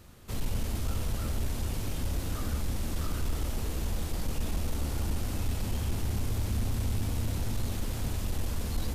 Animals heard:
American Crow, Red-eyed Vireo